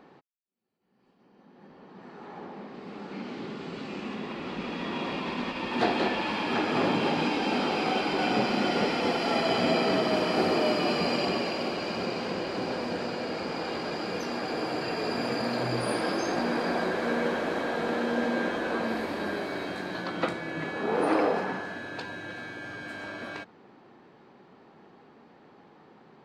London Underground: train arriving at station, then leaving
Recorded on Marantz PMD661 with Rode NTG-2.
A london Underground train pulling into London Bridge station followed by the doors opening, then closing and finally, the train pulling out of the station.
Platform recording.
arrival, arrive, arriving, departure, Doors, field-recording, leave, leaving, London, London-Underground, people, platform, station, Subway, Train, Travel, tube, Underground